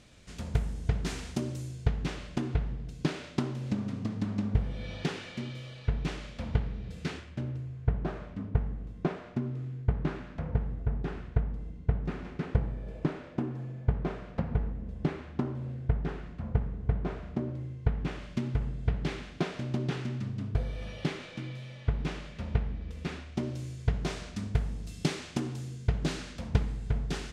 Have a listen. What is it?
Jazz-Drum-Beat-120-BPM